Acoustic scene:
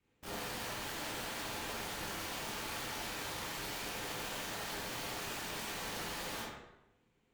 residential area